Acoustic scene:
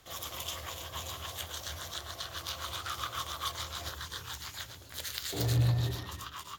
restroom